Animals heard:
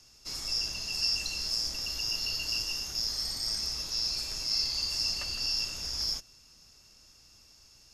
Hauxwell's Thrush